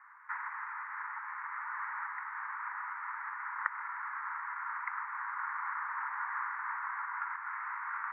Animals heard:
Red-winged Blackbird